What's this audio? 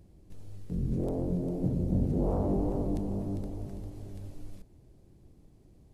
Low-Fi Synth Loop
A low-fi old school synth loop.
loop, low-fi, synth